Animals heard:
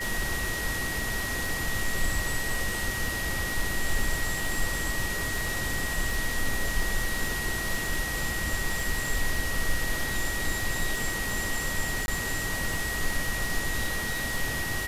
Golden-crowned Kinglet, Mountain Chickadee